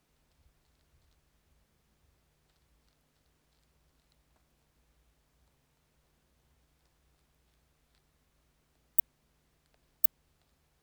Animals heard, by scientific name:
Leptophyes laticauda